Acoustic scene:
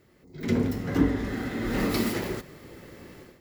elevator